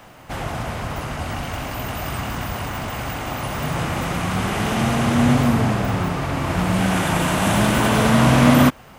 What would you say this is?
Recorded with a Tascam DR-05: Very slow moving traffic on the 405 South Freeway.